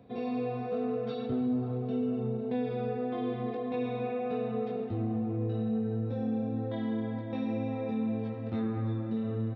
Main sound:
guitar